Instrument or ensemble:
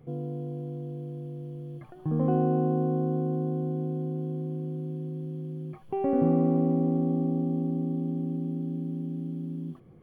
electric guitar